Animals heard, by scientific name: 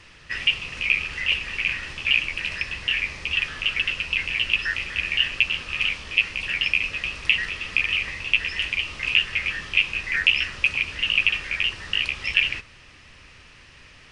Boana bischoffi, Sphaenorhynchus surdus